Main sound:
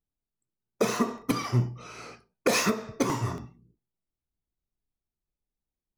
cough